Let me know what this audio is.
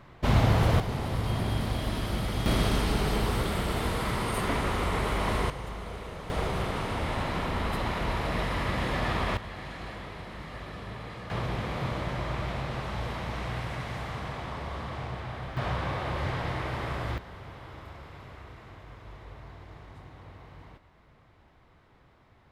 Night Traffic
A few minutes of sparse nighttime traffic in an empty, otherwise quiet street. A few single cars driving by in some distance, followed by a train and a bus... somewhat relaxing.